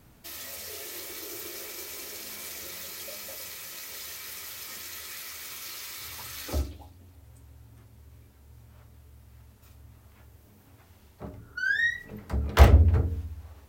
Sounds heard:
door open close, running water